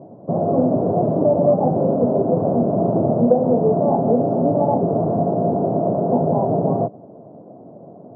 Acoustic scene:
subway